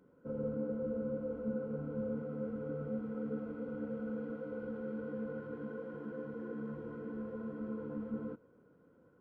Fragment from A DISTANT PAST -12 [loop]
Arturia MicroBrute with some additional modulation coming from a Doepfer A-100.
Processed by a Zoom MS-70CDR mulit-effects pedal and captured with a Zoom H5 portable recorder.
Some slight tweaks in the box, including -1 octave pitch-shifting.
Originally I used it for this piece/video:
It's always nice to hear what projects you use these sounds for.
ambience, eerie, horror, spooky, haunted, digital, dark, dark-ambient, drone, ambient, sinister, atmosphere, loop, weird, scary, creepy, analog